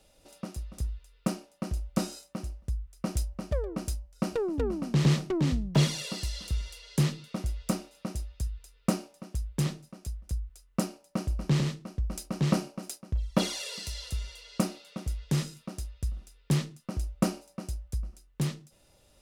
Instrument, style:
drum kit, middleeastern